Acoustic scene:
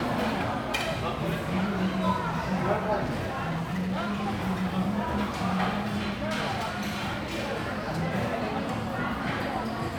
restaurant